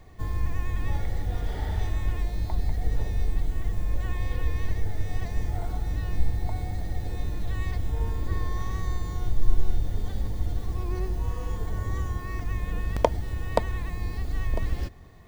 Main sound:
mosquito